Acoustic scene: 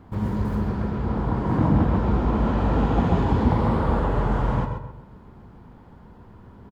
residential area